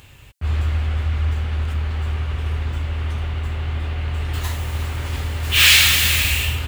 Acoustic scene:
bus